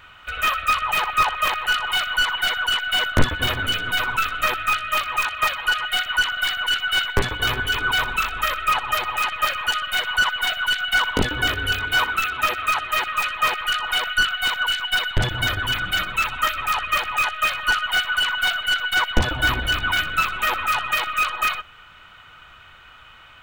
Fool Synth 47
My absolute favorite! It starts with a loose boom followed by spacey and melodic sounds plus rhythmic and random noise in the background.
Made with Ableton Lives Operator plus reverb and beat repeat.
ableton, ableton-live, awesome, live, melodic, noise, operator, rhythmic, software-synthesizer, spacey, synth, synthesizer, synthetic